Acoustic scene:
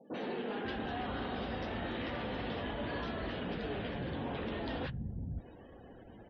crowded indoor